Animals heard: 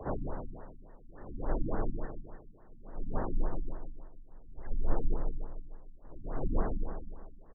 Erckel's Francolin